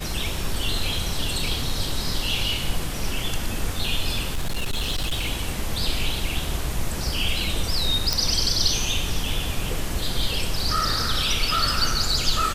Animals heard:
American Crow, Black-and-white Warbler, Black-throated Blue Warbler, Black-throated Green Warbler, Chestnut-sided Warbler, Mourning Warbler, Ovenbird, Red-eyed Vireo, Veery